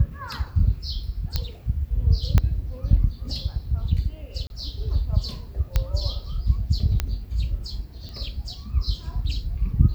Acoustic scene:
park